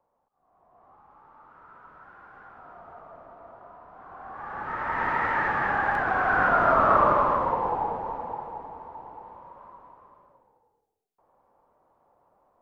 gust of wind
WIND MOVING FROM LEFT TO RIGHT
left, gust, right